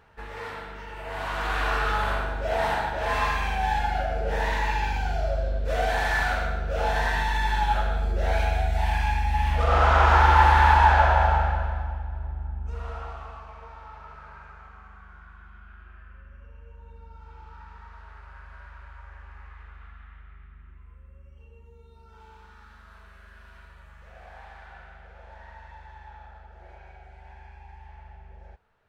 A horror soundscape I created from Digifishmusic's ambiances, Timbre's psychotic laugh, and Syna-Max's horror screams.
haunted, horror, prison, suspense, tense, terror